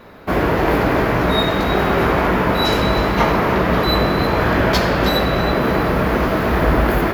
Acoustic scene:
subway station